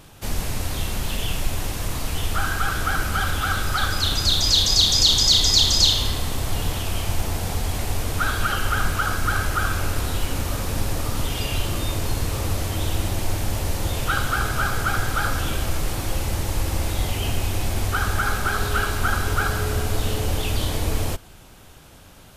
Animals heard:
American Crow, Hermit Thrush, Ovenbird, Red-eyed Vireo